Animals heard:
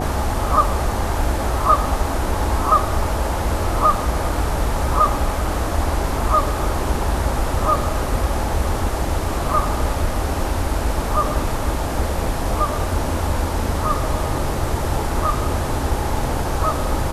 Canada Goose